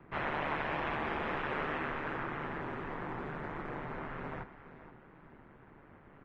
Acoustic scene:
street